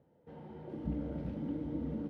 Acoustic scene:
restroom